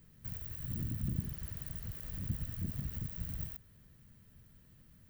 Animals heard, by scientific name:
Conocephalus dorsalis